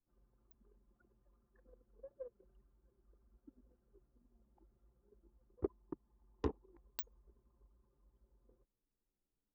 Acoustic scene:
park